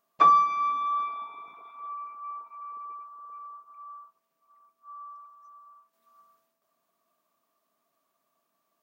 88 piano keys, long natural reverb: up to 13 seconds per note
THIS IS ME GIVING BACK
You guys saved my bacon back in the day. Recently I searched for free piano notes for a game I'm making, but the only ones I could find ended too quickly. I need long reverb! Luckily I have an old piano, so I made my own. So this is me giving back.
THIS IS AN OLD PIANO!!!
We had the piano tuned a year ago, but it is well over 60 years old, so be warned! These notes have character! If you want perfect tone, either edit them individually, generate something artificially, or buy a professional set. But if you want a piano with personality, this is for you. being an old piano, it only has 85 keys. So I created the highest 3 notes by speeding up previous notes, to make the modern standard 88 keys.
HOW THE NOTES WERE CREATED
The notes are created on an old (well over 50 years) Steinhoff upright piano. It only has 85 keys, so I faked the highest 3 keys by taking previous keys and changing their pitch.